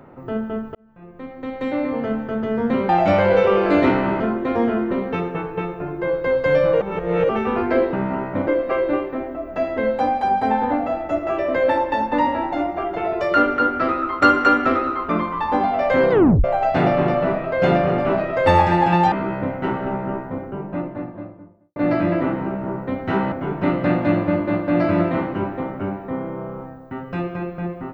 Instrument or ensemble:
solo piano